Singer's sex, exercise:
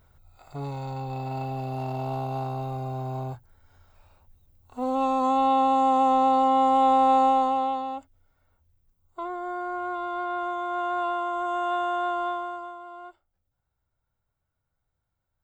male, long tones